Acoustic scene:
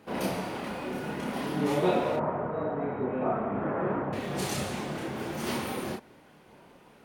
subway station